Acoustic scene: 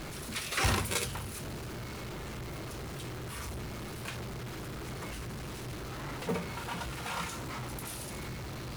kitchen